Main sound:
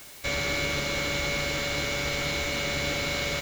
pump